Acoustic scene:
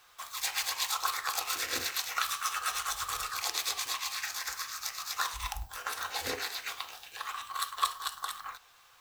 restroom